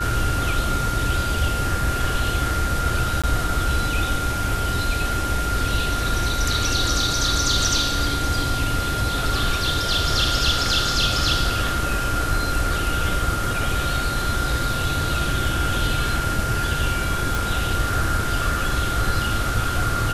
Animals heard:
American Crow, Ovenbird, Red-eyed Vireo